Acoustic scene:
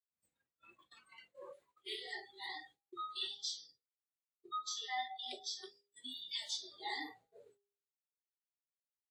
elevator